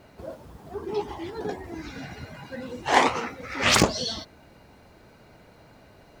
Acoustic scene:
residential area